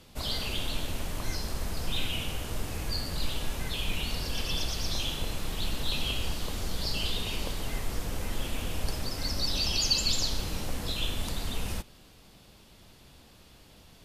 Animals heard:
Black-throated Blue Warbler, Chestnut-sided Warbler, Red-eyed Vireo